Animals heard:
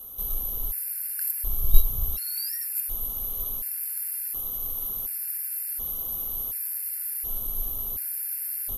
Hawaii Amakihi